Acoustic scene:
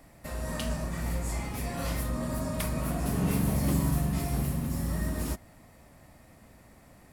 cafe